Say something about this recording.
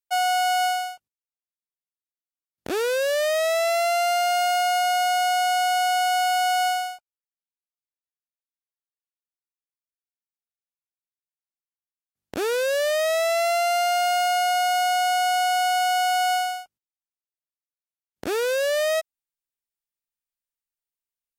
Loud Emergency Alarm
I cannot find this anywhere else, so here it is. Ripped from my school alarm system.
alarm, horn, warning, alert, sirens, emergency, klaxon, siren